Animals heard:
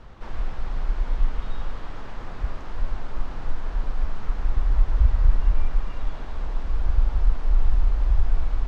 Hermit Thrush